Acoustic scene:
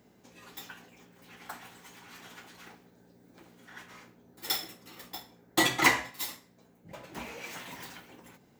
kitchen